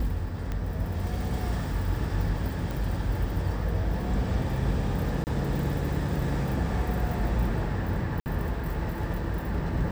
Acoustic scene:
car